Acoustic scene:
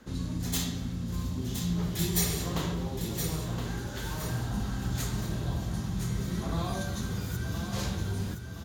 restaurant